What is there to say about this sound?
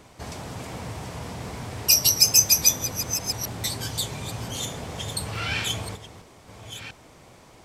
peach faced lovebird
Chirping from a group of Peach-faced Lovebirds. Recorded with a Zoom H2.
zoo, birds, field-recording, tropical, lovebird, bird, parrot, aviary, pet-store, exotic